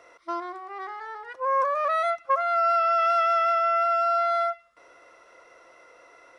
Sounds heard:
wind instrument and woodwind instrument, musical instrument, music